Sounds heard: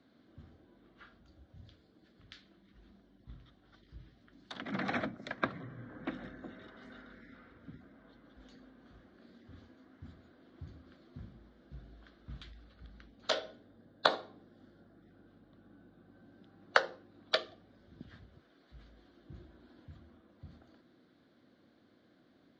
footsteps, light switch, window open close